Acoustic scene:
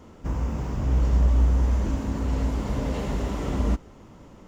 residential area